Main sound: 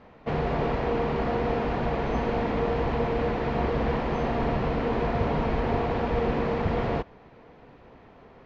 fan